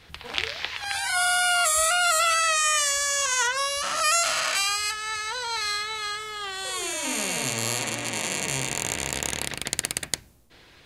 creak - front door 01
A door with creaky hinges being opened slowly.